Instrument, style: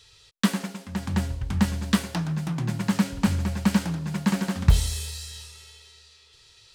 drum kit, hiphop